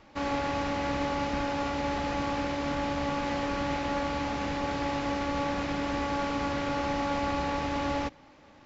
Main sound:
fan